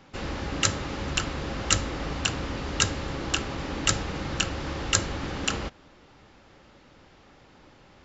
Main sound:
valve